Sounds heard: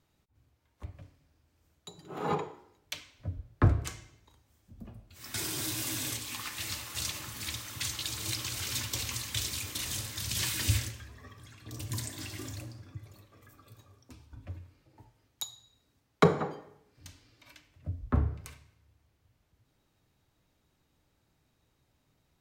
cutlery dishes, running water, wardrobe drawer open close